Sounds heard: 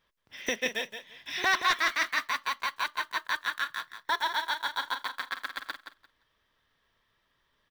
laughter, human voice